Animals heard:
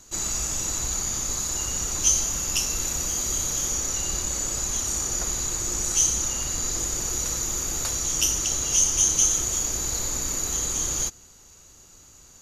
unidentified bird